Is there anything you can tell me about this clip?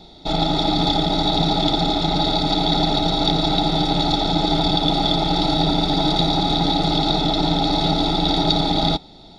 Using an automotive stethoscope on an alternator.